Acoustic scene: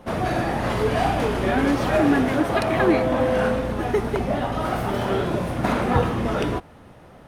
restaurant